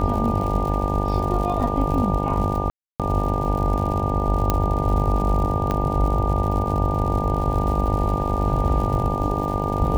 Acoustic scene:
bus